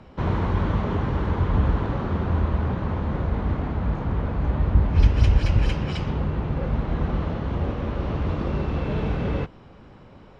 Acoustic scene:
residential area